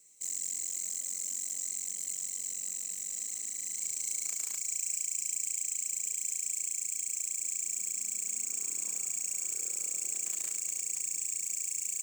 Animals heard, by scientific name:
Mecopoda elongata